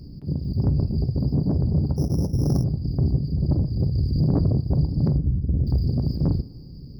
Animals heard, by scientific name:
Gryllus campestris